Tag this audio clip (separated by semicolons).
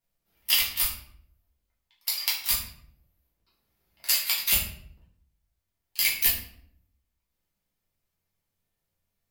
Firearm; Pistol; Gun; Weapon; Cocking; Hand-Gun; Cock